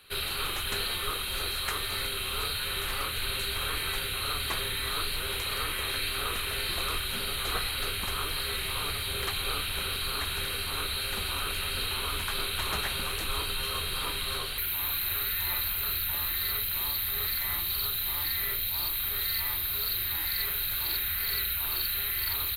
recorded in my backyard after a lot of rain, many frogs, crickets, cicadas and a spatter of rain. Location bellingen new south wales australia.